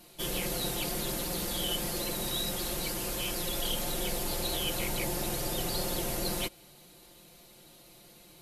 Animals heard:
Eurasian Skylark